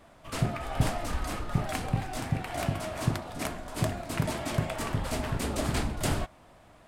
17 September global day angainst-monsanto. This was recorded in front of Monsanto´s office in Argentina.